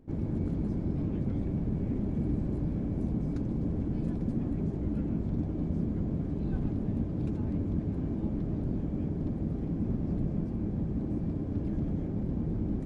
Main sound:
rooster crow